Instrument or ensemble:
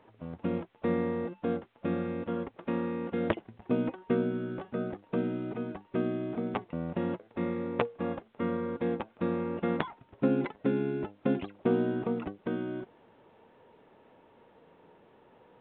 acoustic guitar